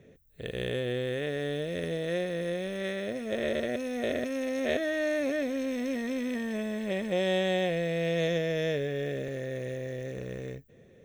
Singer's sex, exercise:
male, scales